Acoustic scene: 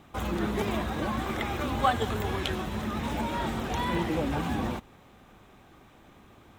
park